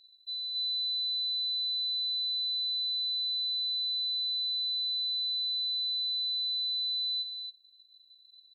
Set computer volume level at normal. Using headphones or your speakers, play each tone, gradually decreasing the volume until you cannot detect it. Note the volume setting (I know, this isn't easy if you don't have a graduated control, but you can make some arbitrary levels using whatever indicator you have on your OS).
Repeat with next tone. Try the test with headphones if you were using your speakers, or vice versa.
tone, sine-wave, hearing-test